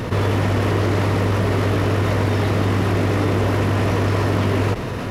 rumble of an engine, maybe a compressor of some kind. Sennheiser ME62 > iRiverH120 /retumbar de una maquina, un compresor quizás
rumble, motor, house